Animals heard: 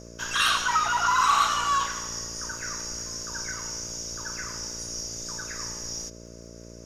Mealy Parrot, Rufous-fronted Antthrush, Thrush-like Wren